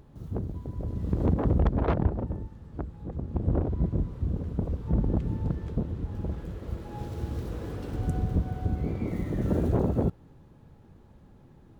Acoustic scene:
park